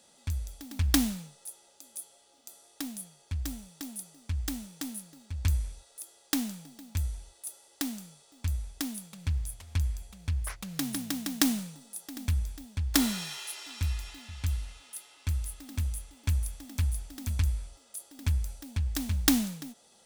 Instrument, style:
drum kit, jazz